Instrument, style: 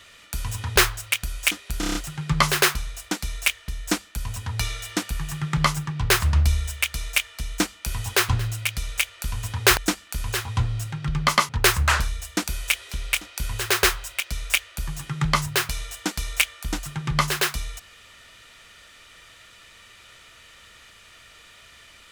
drum kit, latin